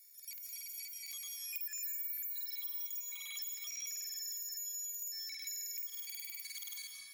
Glitchy Computer (Loop) made with VCV Rack. Blip-Blop.
Gears: Reaper and VCV Rack